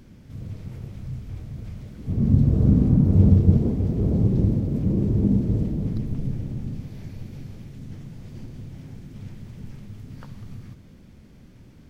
the storm
pelion greece "field recording" forest storm